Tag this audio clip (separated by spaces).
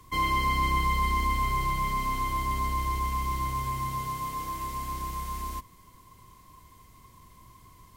drama dramatic realization spooky suspense